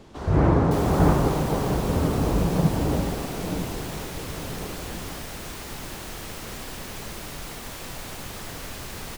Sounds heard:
thunder, rain, water, thunderstorm